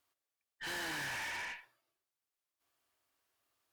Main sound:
sigh